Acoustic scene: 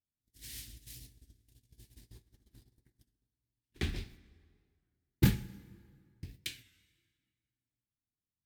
kitchen